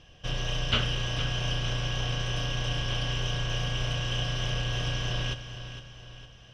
furnace propane pump humming rattle
furnace, hum, humming, propane, pump, rattle